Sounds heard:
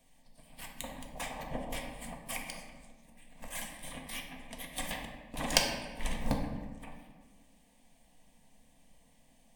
scissors, domestic sounds and home sounds